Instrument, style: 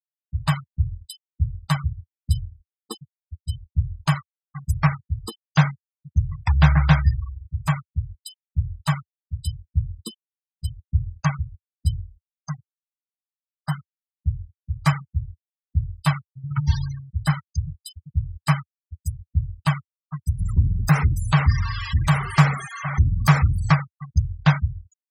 drum kit, funk